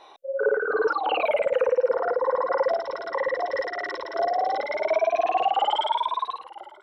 Bug-Robot Hybrid
Made from a female vocalization modulated with synth through a vocoder.
bug, creatures, sci-fi